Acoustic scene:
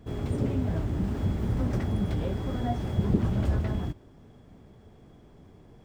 bus